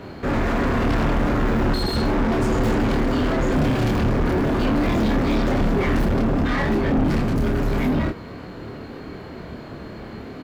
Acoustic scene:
bus